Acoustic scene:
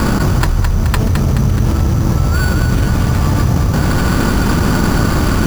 car